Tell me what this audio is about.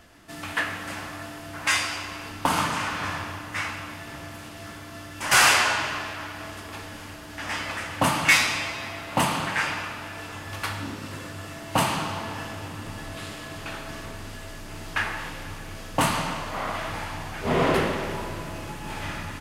110816-hall ambience in hilden
16.08.2011: seventeenth day of ethnographic research about truck drivers culture. Hilden in Germany. Loading hall ambience.
ambience, bang, beat, field-recording, noise, rattle, steel, swoosh, vibration